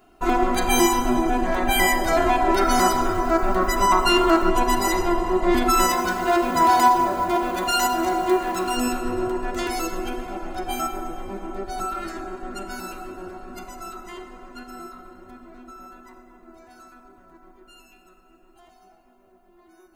Cello b1 124 seq
A synthesised cello sequence - made in response to a request from user DarkSunlight